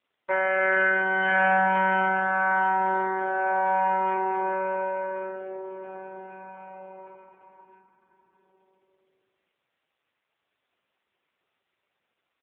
A drone-like sound, made with Absynth.
industrial, spooky, tone, mechanical, moving, drone, eerie